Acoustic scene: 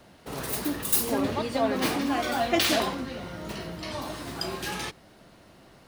restaurant